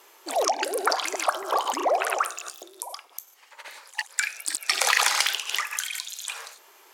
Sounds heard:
drip, liquid